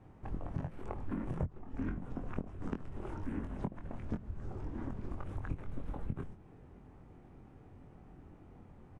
Recording of a horse grazing a grass in a field